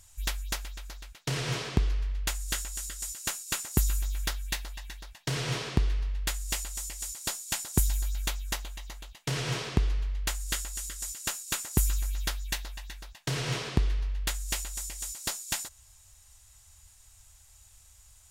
A TR-808 beat at 120 BPM. Enjoy!